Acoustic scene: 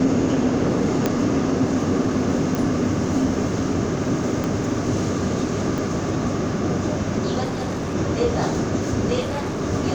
subway